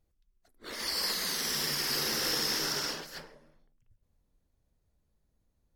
Balloon Inflate 1
Recorded as part of a collection of sounds created by manipulating a balloon.
Balloon, Blow, Breath, Inflate, Machine, Plane, Soar